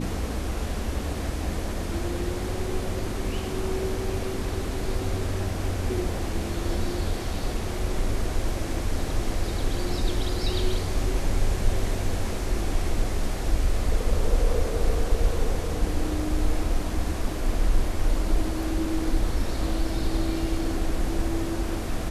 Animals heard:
Common Yellowthroat, Pileated Woodpecker, unidentified bird